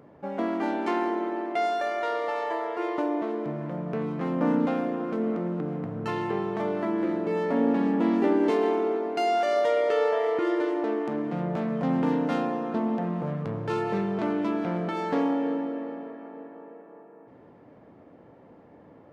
124 BPM, self-made FM8 patch.
string, synth, asdf, swing, fm8, electronic, sinsky, melody